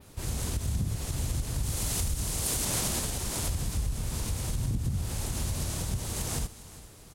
A recording of the wind in the trees on UMBC's Campus, with the tags on the trees swinging in the wind.